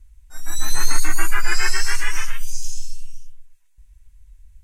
Custom Lex Matrix FX - Nova Sound
Kick, Custom, Rhythm, NovaSound, House, Lex, XBass, Loop, Dru, Propellerheads, Kit, FX